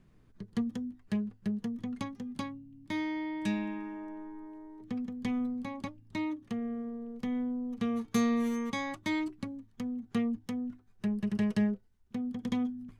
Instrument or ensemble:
acoustic guitar